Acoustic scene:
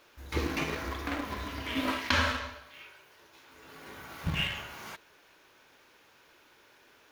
restroom